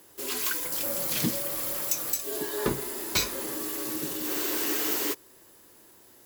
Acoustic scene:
kitchen